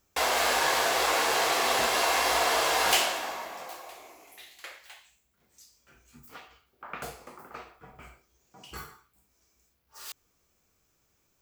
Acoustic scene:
restroom